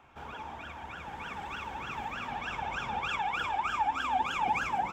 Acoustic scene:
street